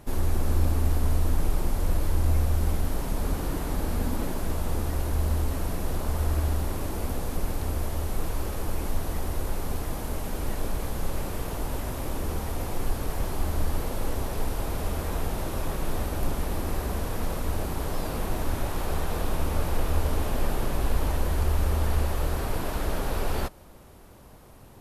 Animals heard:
Hawaii Amakihi